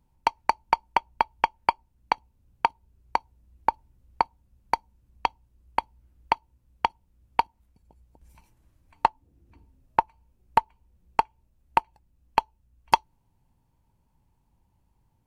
Gravado no estúdio com um microfone condensador, de um socador de alho.
Gravado para a disciplina de Captação e Edição de Áudio do curso Rádio, TV e Internet, Universidade Anhembi Morumbi. São Paulo-SP. Brasil.
Recorded in the studio with a condenser microphone, from a garlic punch.
Recorded for the discipline of Capture and Audio Edition of the course Radio, TV and Internet, Universidade Anhembi Morumbi. Sao Paulo-SP. Brazil
alho, apressado, casco, cavalo, coco, coconut, crrida, crushed, de, drum, garlic, hammer, hammered, handcuff, horse, hulk, hurried, hurry, madeira, martelada, martelo, passo, pressa, sapato, shoe, socador, step, tambor, wood